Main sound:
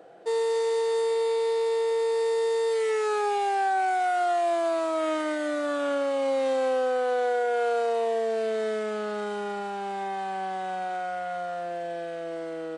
siren